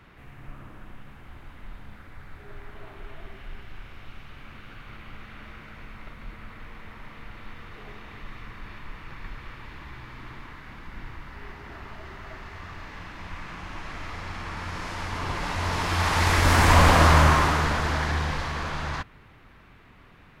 road and cars2
some cars pass the way at the nigth
recording Turkey/Ankara/Umitkoy 2008
road, cars